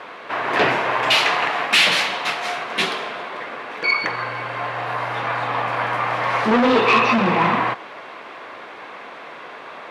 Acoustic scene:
elevator